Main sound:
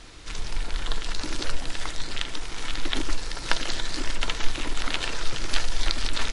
bicycle